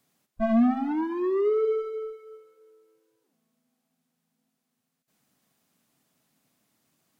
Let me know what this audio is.
A synth sound with a rising pitch.
digital, synth, pitch, rise